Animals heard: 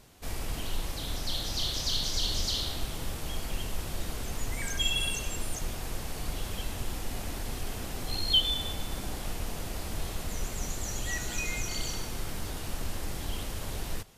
Black-and-white Warbler, Blackburnian Warbler, Ovenbird, Red-eyed Vireo, Wood Thrush